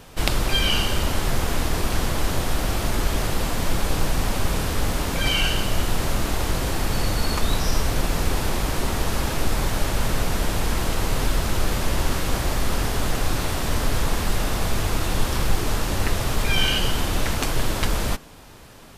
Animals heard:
Black-throated Green Warbler, Blue Jay